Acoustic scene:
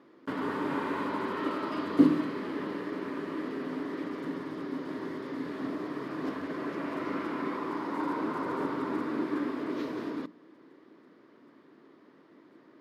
street